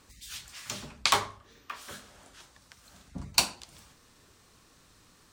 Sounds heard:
door open close, footsteps, light switch